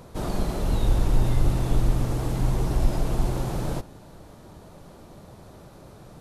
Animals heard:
Red-winged Blackbird